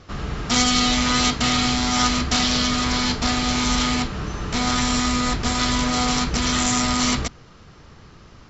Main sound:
slide rail